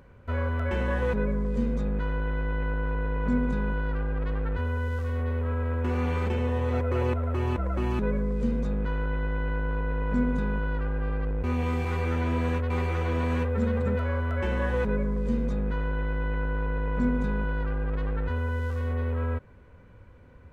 Many different samples, cut, sliced and mixed together
clarinette, guitare